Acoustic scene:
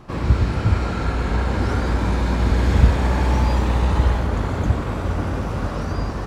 residential area